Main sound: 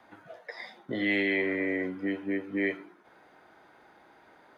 cough